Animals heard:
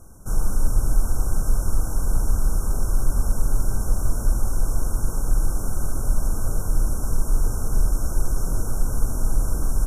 Hermit Thrush, Ovenbird